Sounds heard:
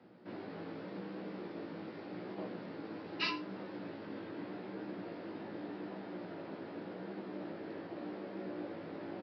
alarm